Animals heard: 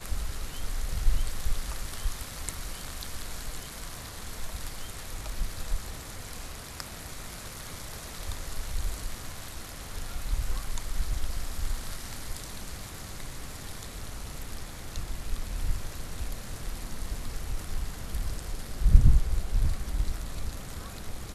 Canada Goose